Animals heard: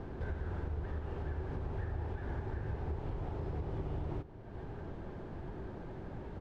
American Crow